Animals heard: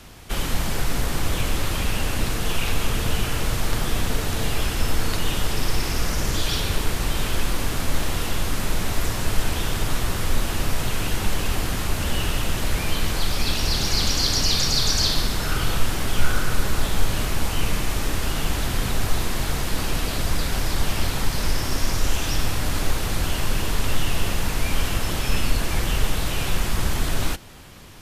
American Crow, Black-throated Green Warbler, Northern Parula, Ovenbird, Red-eyed Vireo